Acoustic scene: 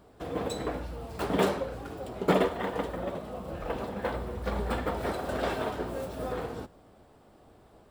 crowded indoor